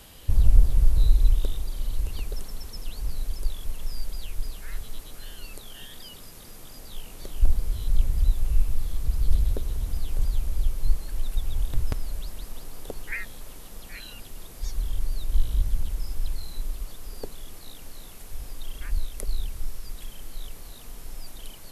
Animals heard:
Chinese Hwamei, Eurasian Skylark, Hawaii Amakihi